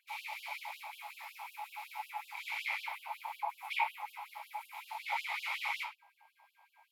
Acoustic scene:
restroom